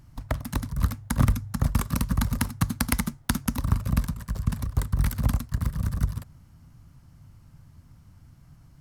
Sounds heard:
computer keyboard, typing, domestic sounds and home sounds